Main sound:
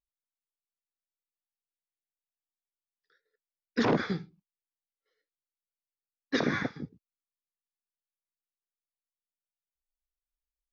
cough